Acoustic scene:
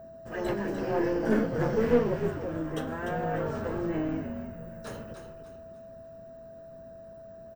elevator